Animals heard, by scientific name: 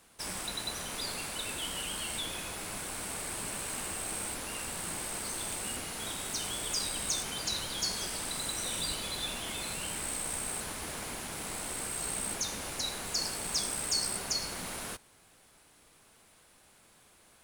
Pteronemobius heydenii